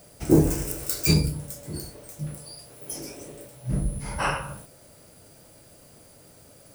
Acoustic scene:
elevator